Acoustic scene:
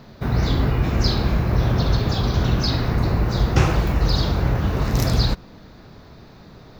park